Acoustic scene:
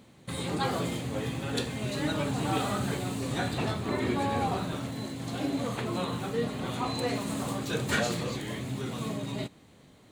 crowded indoor